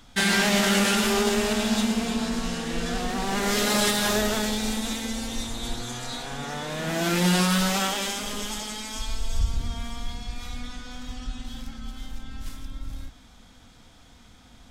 Karting.CCaroya.Mayo2010.2Race.061.1rstJumpStart
125Kph/78MPH,18.000rpm
race, field-recording, racing, go-karts, circuito-valentin-lauret, sound, karting, argentina, broadcasting, birds, colonia-caroya, footsteps, voice, engine, accelerating, revving, nature, wind, zoomh4, outdoors, noise, cordoba